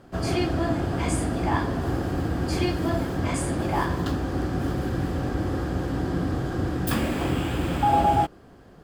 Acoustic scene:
subway